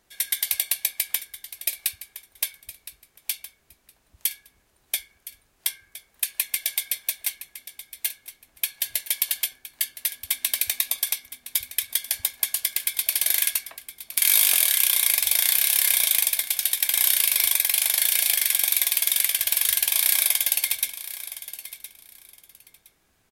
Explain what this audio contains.
Race bicycle back wheel gear rims
a racing bicycle. i liked the sound of the gear rim thingy
racingbike, bicyclesound